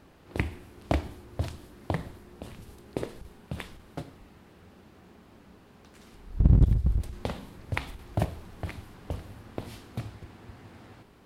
walking on hardwood floors with shoes
walking, shoes, hardwood, footsteps